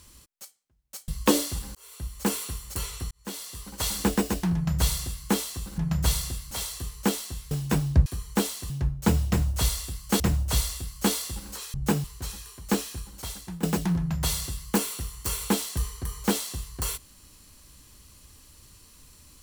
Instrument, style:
drum kit, rock